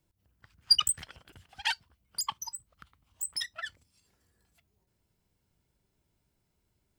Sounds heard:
squeak